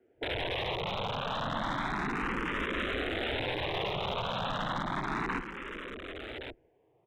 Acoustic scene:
subway